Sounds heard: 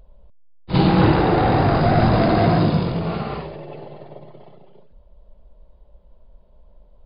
wild animals, animal